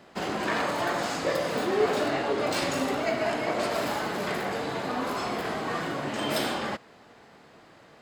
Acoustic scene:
restaurant